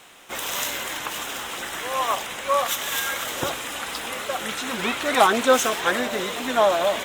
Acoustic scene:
park